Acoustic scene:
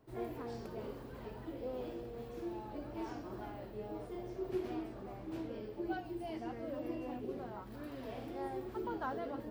crowded indoor